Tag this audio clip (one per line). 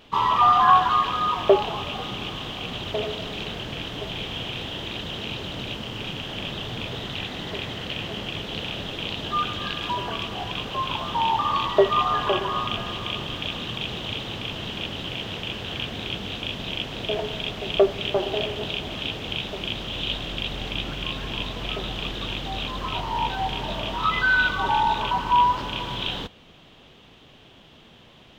ambiance
forest
evening
nature
corella
frog
magpie
ambient
insects
birds
field-recording
Australian-bush